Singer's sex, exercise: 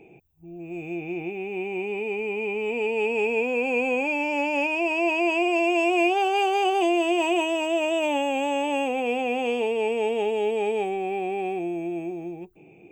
male, scales